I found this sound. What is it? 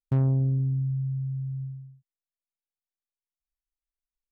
Another Psy Goa trance base sample pack. The fist sample is just a spacer.I think it starts at E1. I have never seen a set of Psy base samples on the net, thought I'd put them up. if anyone has a set of sampled bass for Psy / Goa available, please tell me, I'm still learning, so these are surly not as good quality as they could be! Have fun exploring inner space!
goa, base, psy, electronic, trance, sub, sample